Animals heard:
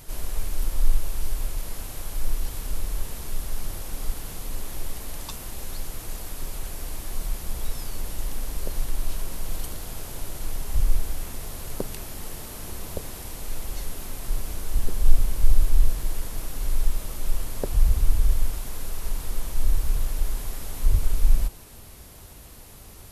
Hawaii Amakihi, House Finch